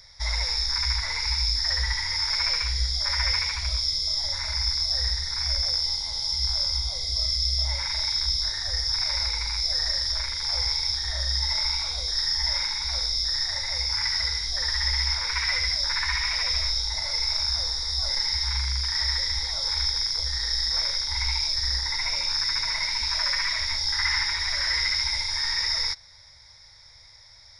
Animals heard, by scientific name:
Boana albopunctata, Boana lundii, Physalaemus cuvieri